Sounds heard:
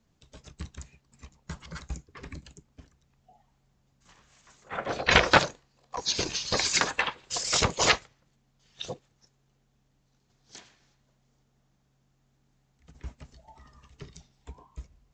keyboard typing